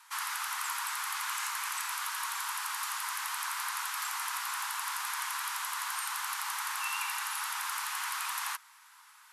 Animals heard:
Tufted Titmouse